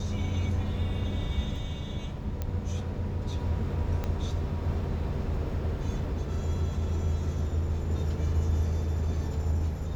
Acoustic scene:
bus